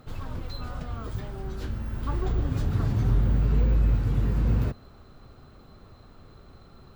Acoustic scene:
bus